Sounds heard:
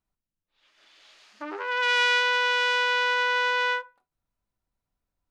trumpet, brass instrument, musical instrument, music